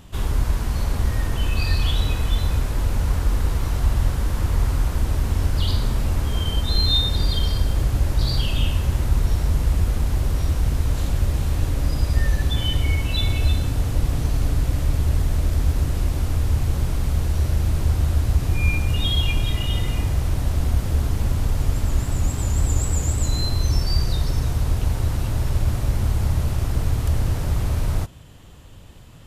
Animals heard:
Black-and-white Warbler, Hermit Thrush, Red-eyed Vireo